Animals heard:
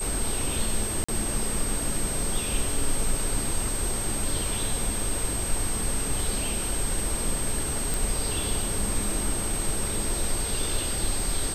Ovenbird, Red-eyed Vireo